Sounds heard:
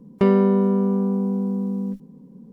electric guitar, strum, guitar, plucked string instrument, musical instrument, music